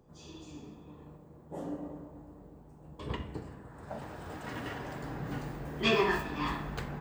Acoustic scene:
elevator